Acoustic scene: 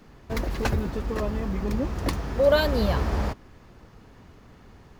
car